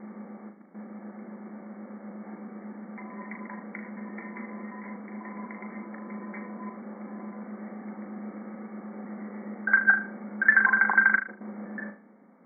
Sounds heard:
bell ringing, phone ringing